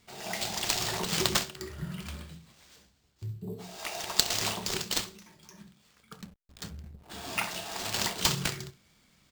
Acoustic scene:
restroom